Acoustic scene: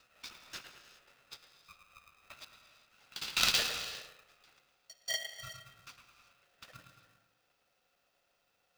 elevator